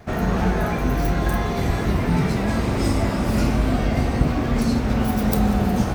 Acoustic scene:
street